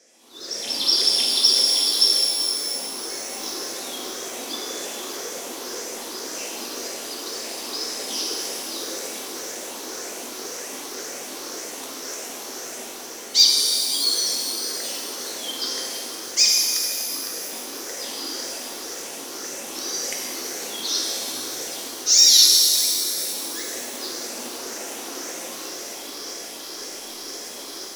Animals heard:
Hawaii Amakihi